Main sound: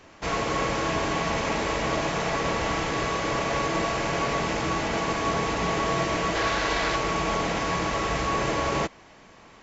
fan